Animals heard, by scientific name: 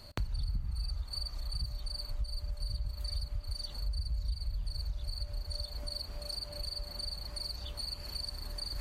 Gryllus campestris